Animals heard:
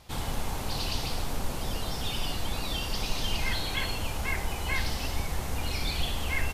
Black-and-white Warbler, Red-eyed Vireo, Veery, White-breasted Nuthatch, Wood Thrush